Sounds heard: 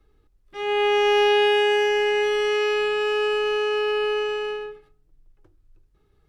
bowed string instrument, musical instrument, music